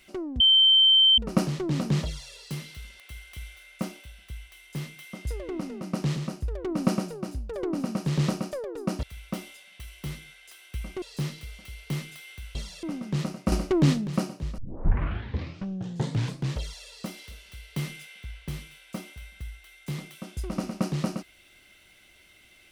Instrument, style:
drum kit, latin